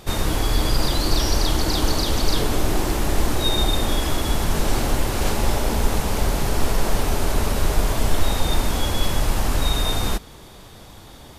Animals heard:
Black-capped Chickadee, Black-throated Green Warbler, Ovenbird